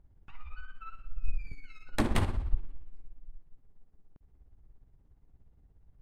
PUERTA BLINDADA CIERRA
reinforced door closing
Una puerta blindada se cierra con un breve chirrido al principio